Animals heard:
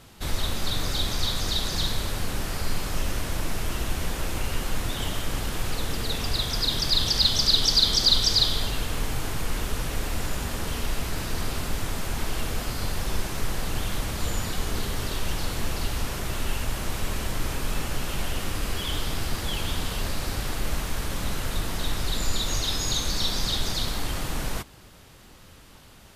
Black-throated Blue Warbler, Brown Creeper, Ovenbird, Pine Warbler, Scarlet Tanager